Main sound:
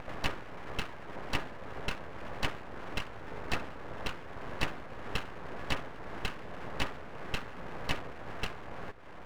valve